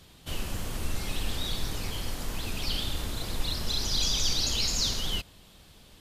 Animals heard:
Chestnut-sided Warbler, Mourning Warbler, Red-eyed Vireo, Scarlet Tanager